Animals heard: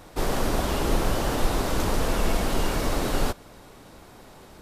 Scarlet Tanager